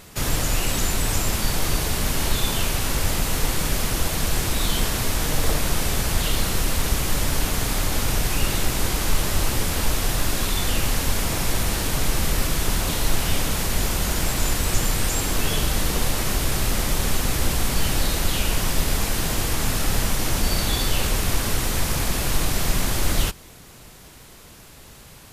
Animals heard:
Black-throated Green Warbler, Blackburnian Warbler, Blue-headed Vireo